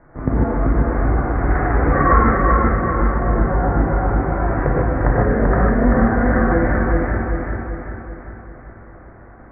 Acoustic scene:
restaurant